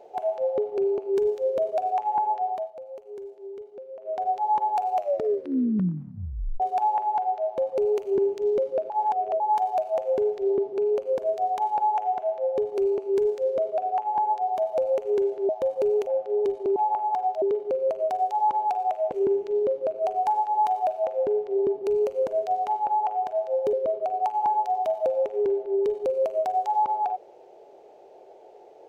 Ascending and descending frequencies 05 - Reverb
Created using Audacity
200ms intervals